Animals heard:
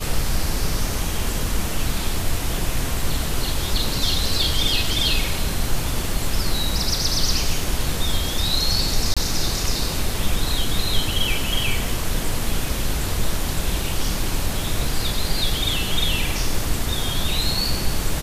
Black-throated Blue Warbler, Eastern Wood pewee, Golden-crowned Kinglet, Ovenbird, Veery